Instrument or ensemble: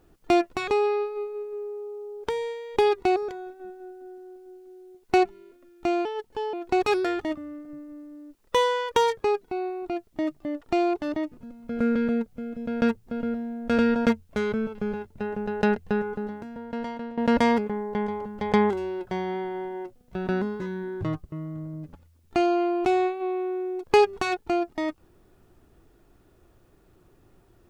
acoustic guitar